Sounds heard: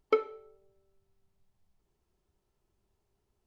bowed string instrument, musical instrument, music